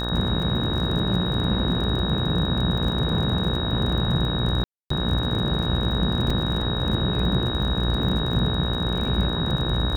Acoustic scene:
subway